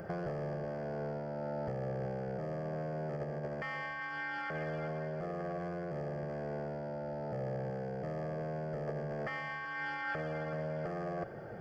Industrial sound efect
Just used the LFO and the pan. Annoying and dark. Use it and leave me a reply. Thanks